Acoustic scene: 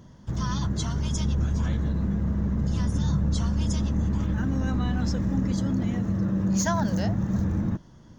car